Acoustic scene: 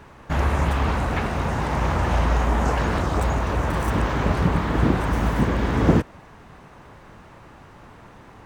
street